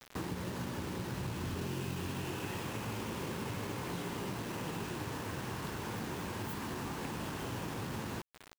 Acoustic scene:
residential area